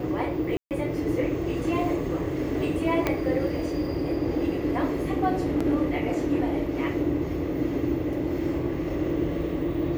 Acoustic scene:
subway